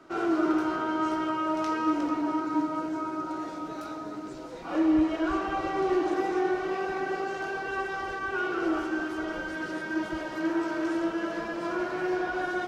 Israel sanctum sepulchrum adhan
Azan (Muslim call to prayer) is heard in the square in front of the Holy Sepulcher in the Old City of Jerusalem.
Recorded: 17-06-2013.
Format: Mono.
Device: Galaxy Nexus
Posted with permission
Denis-Nelubin, Holy-Sepulcher, muslim, Israel, azan, Jerusalem